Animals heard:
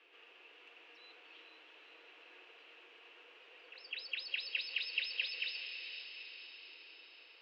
Hawaii Amakihi, Warbling White-eye